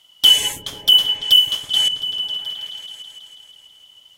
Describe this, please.
140 break beat drum loop 3
140 bpm break beat drum loop
bpm, break-beat, 140, dubstep, drum-loop